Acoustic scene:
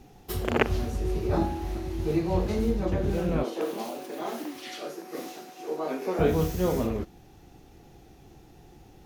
crowded indoor